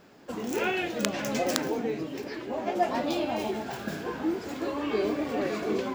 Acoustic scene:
park